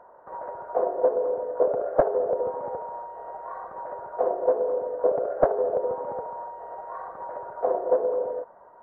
Looped Airport Noise 1
A somewhat tribal-sounding "beat" made by looping a sample from one of my recordings.